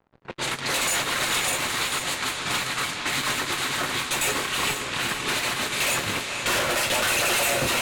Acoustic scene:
kitchen